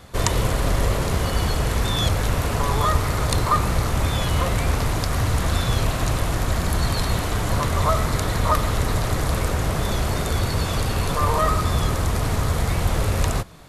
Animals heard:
Blue Jay, Canada Goose, Red-winged Blackbird